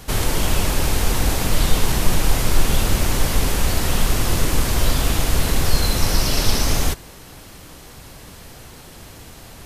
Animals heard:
Black-throated Blue Warbler, Red-eyed Vireo